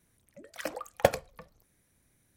Object falls into a plastic bucket filled with water. Classic attack and release gesture.
Object valt in een plastic emmer die gevult is met water. Simpel attack geluid ontstaat.
Recorded using Sennheiser MKH-60 & Sound Devices 722
drip, emmer, plons, plunge